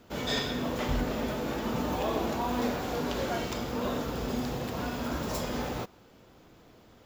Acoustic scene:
crowded indoor